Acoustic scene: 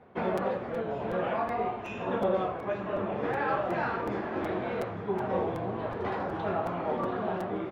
crowded indoor